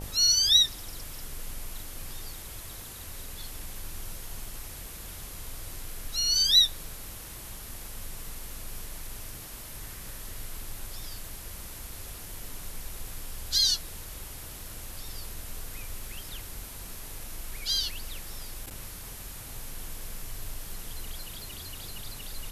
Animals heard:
Hawaii Amakihi, Hawaii Elepaio, Warbling White-eye